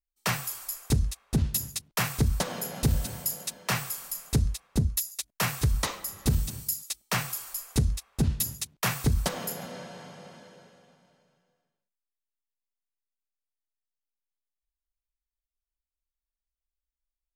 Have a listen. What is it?
time night mares
dubstep beat made in reason on the redrum machine. mostly factory sounds.